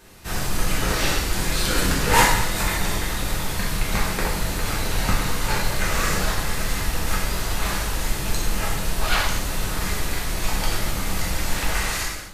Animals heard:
Winter Wren